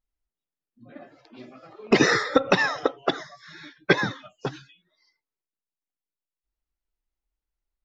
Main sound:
cough